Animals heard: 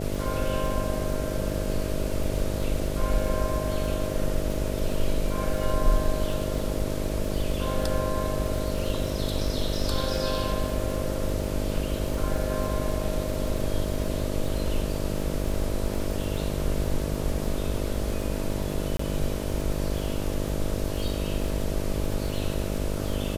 Ovenbird, Red-eyed Vireo, Wood Thrush